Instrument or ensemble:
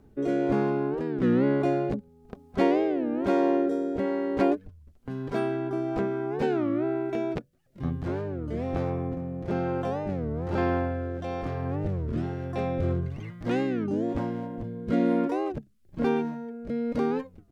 acoustic guitar